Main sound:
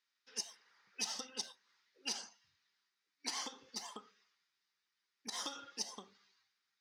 cough